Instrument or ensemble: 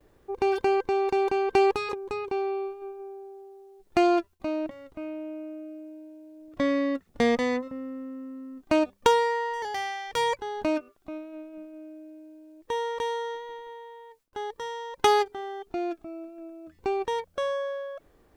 acoustic guitar